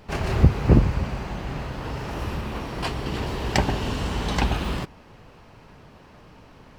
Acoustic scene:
street